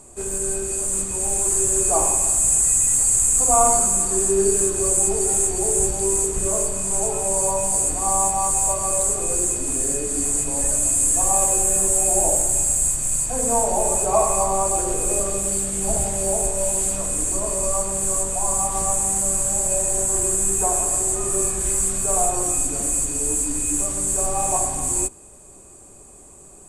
Recorded at Gakwonsa Temple, a Buddhist Temple in Cheonan, South Korea. The recording was made standing outside as monks chanted in the temple. The sound of cicadas can also be heard.